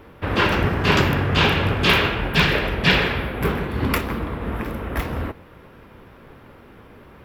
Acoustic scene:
residential area